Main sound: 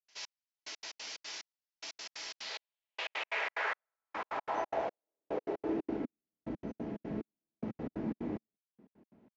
fan